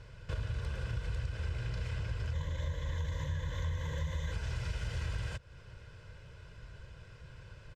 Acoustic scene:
residential area